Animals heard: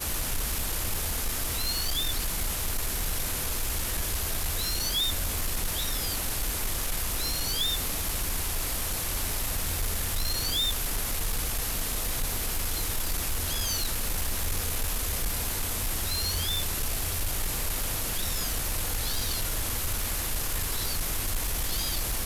Hawaii Amakihi